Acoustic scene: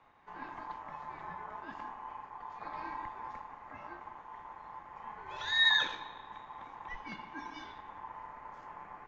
residential area